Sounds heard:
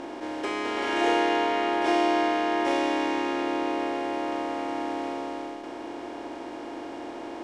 harp, musical instrument, music